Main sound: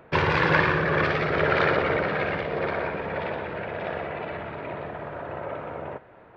airplane